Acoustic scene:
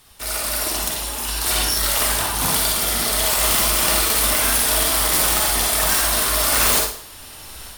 kitchen